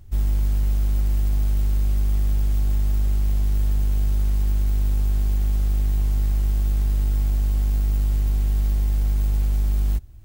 ECU-(A-XX)139
Path, ATV, Mirror, Paradigm, Wideband, Beam, Trajectory, Dual, Jitter, Fraser, Field, UTV, Broadband, Alternative, Wireless, Control, Engine, Calculator, Unit, Battery, Sight, Lens, Horizon, Carb, Trail, Streamer, Rheology, ECU, Channel, Sensor